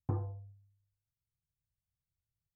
this is a pack of 92 acoustic percussion samples, made from various instruments sitting unused at my house, djembes, darabouka, maracas, composite pipe, pvc, cardboard and wooden scraps, they are all simply recorded with a cheap sm57 clone from t.bone using ardour, there is no special editing made except for som noise removal in audacity.